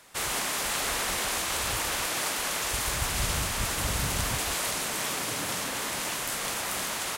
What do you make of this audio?
Tropical rain w thunder
Recording of rain
field-recording, lightning, nature, rain, storm, thunder, thunderstorm, weather